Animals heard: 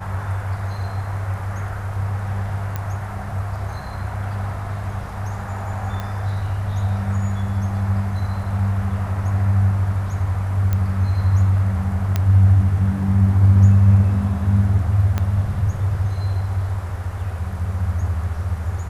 Northern Cardinal, Song Sparrow